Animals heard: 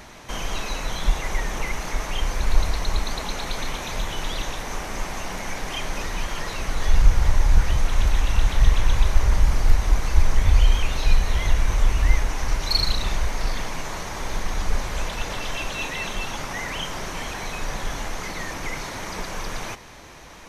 African Bare-eyed Thrush, African Emerald Cuckoo, Little Swift